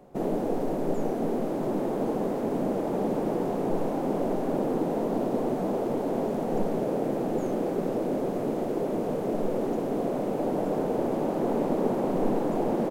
Pink Lakes Wind Atmos #2
The atmos of a small she oak forest at the edge of Pink Lakes Salt Lakes in Victoria Australia. I love the sound these trees make and "tune into them" whenever they are around.
Still looking for the perfect wind recording!
Recorded with a MS set up using a Sennheiser 416 paired with Sennheiser Mkh-30 into a Zoom H4n. I then synced this up with another recording from a different position using a Zoom 4n.
trees, birds, ambient, field-recording, desert, ambience, atmos, gusts, wind, white-noise, ambiance, nature, atmosphere, windy, Australia